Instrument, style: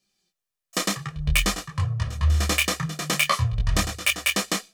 drum kit, soul